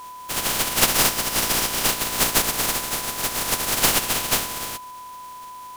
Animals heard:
Blue Jay, Yellow-rumped Warbler